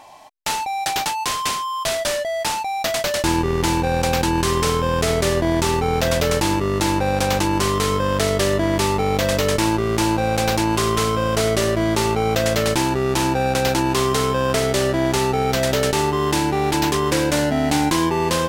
Pixel Song #21
Happy, Music, Pixel